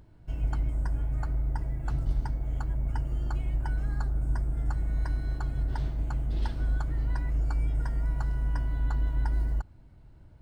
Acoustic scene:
car